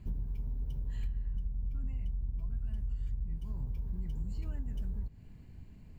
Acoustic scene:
car